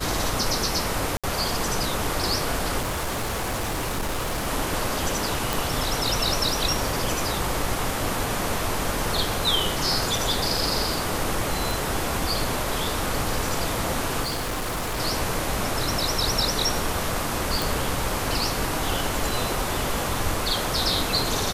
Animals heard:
Dusky Flycatcher, Fox Sparrow, MacGillivray's Warbler, Mountain Chickadee, Western Tanager